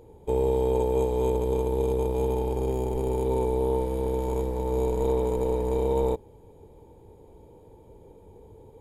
Bb1 dom 01-09
It is a recording of a musical play composed by me.
Voice: Agustín Domínguez (me)
human, male, man, registro, speech, sub-grave, vocal, voice